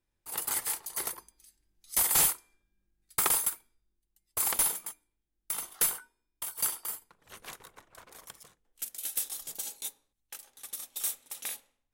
Cutlery Silverware
The sound of cutlery.
metal, cutlery, blade, spoon, knive, silverware, cradle, flatware, knife, steel, knifes, fork, tupperware